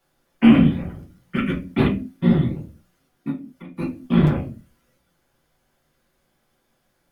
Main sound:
throat clearing